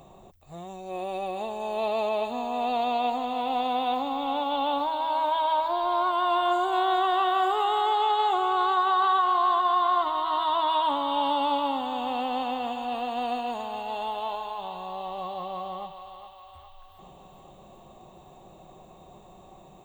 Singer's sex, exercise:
male, scales